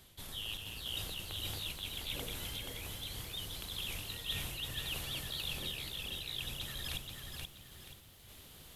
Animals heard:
Erckel's Francolin, Eurasian Skylark